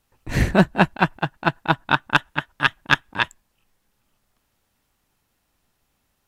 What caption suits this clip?
evil chuckle human laugh
the sound of a villain laughing
human, laugh, evil, laughter